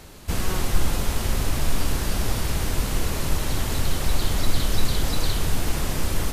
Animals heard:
Ovenbird